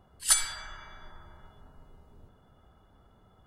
Blade Draw
An unrealistic but neat blade effect made with a pizza cutter and pocket knife.
Sword, Draw, Fantasy, Draws, Swords, Medieval, Blade